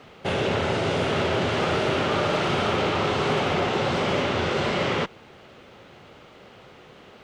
Sound created by applying GVerb and Delay in Audacity. Might be useful for spacey noises or a ufo passing by.
FYI: solar wind isn't actually wind at all. It's radiation
cosmic, delay, gverb, pass, pass-by, passing, Solar, space, sun, swoosh, wierd